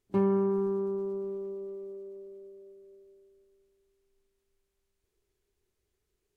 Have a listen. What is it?
G open string
open G string on a nylon strung guitar.